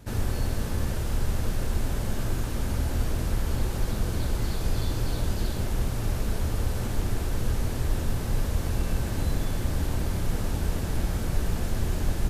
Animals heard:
Hermit Thrush, Ovenbird